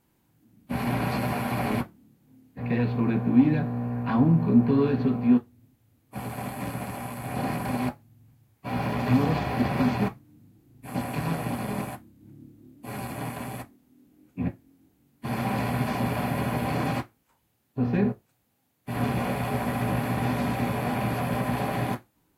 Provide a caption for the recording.
Sonido característico presente al intentar sintonizar una radio en una emisora.